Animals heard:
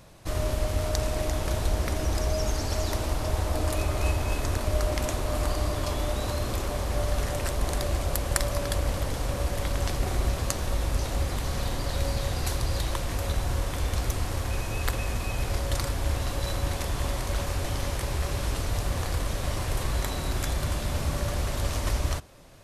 Black-capped Chickadee, Chestnut-sided Warbler, Eastern Wood-Pewee, Ovenbird, Tufted Titmouse